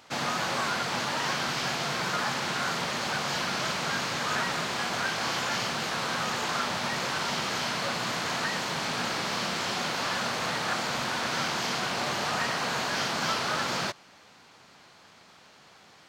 geese copake farmland 1
Rural ambience with Canadian geese near the hamlet of Copake Falls, in rural upstate New York, USA, in October, at dusk. Geese gathering and calling to one-another in the distance in a harvested field. Crickets and other nocturnal insects chirping in the nearby vicinity. In the distance, the rapids of a stream and far-off highway traffic.
Recorded with a Sony PCM-D50 with 120-degree mic pattern (wide stereo imaging). High-pass EQ applied.
(1 of 2)
geese, new-york, copake, columbia-county, ambience, farmland, rural, evening, ambient, crickets, canadian-geese